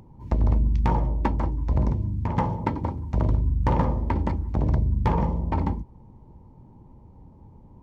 beat variations, three drums, own designs
prototypes, drum, experimental, music